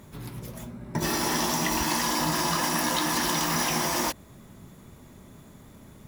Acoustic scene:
restroom